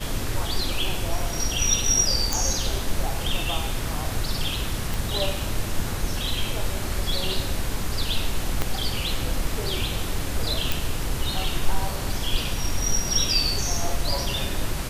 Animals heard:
Black-throated Green Warbler, Red-eyed Vireo